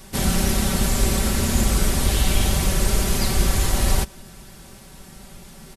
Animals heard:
Red-eyed Vireo